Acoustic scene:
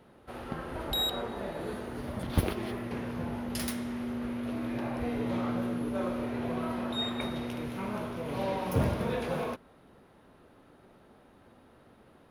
subway station